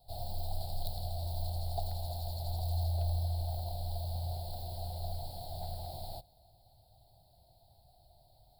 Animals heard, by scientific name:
Stenobothrus fischeri